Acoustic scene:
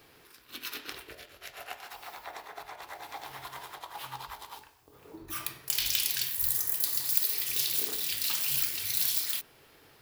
restroom